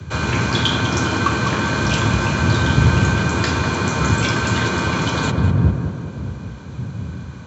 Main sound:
pump